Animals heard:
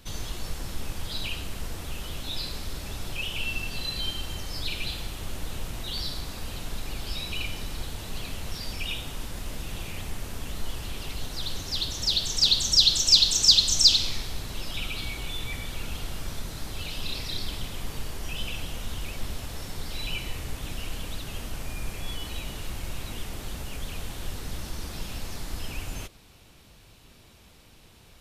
Hermit Thrush, Mourning Warbler, Ovenbird, Red-eyed Vireo